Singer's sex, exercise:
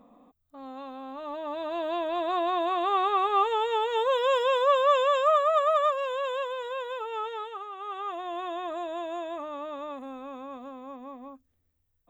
female, scales